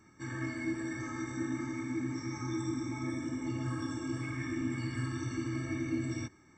Result of a Tone2 Firebird session with several Reverbs.